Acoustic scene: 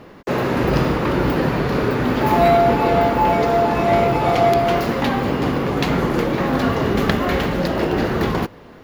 subway station